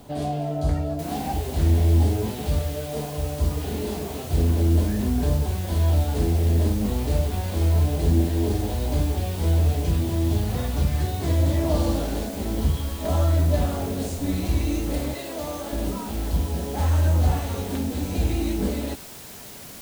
pub Vegas6
Atmosphere in the beer restaurant "Vegas" in the Omsk, West Siberia, Russia.
People drink and chatting and having fun, clinking glasses, dishes...
End of a song and start a new.
Recorded: 2012-11-16.
AB-stereo